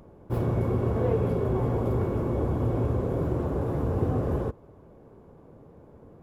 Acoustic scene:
subway